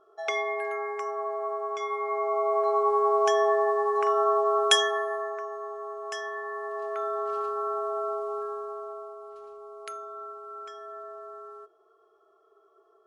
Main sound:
bell